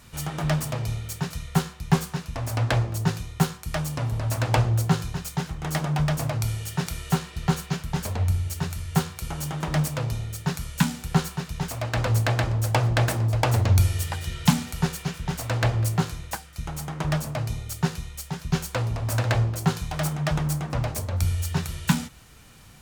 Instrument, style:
drum kit, latin